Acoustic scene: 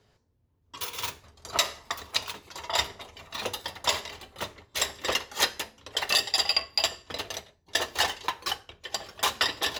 kitchen